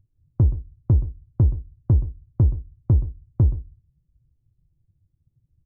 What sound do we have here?
Kick house loop 120bpm-03
loop, 120bpm, kick